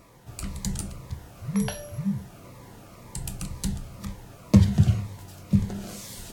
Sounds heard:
keyboard typing, phone ringing